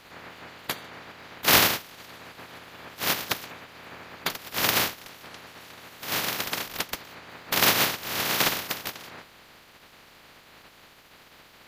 breaking up, scooping, and dropping lots of ice in a big ice machine
Recorded at a coffee shop in Louisville, CO with an iPhone 5 (as a voice memo), edited in Audacity